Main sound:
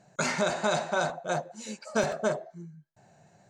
laughter